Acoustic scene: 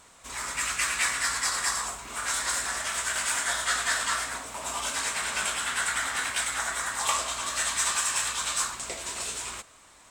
restroom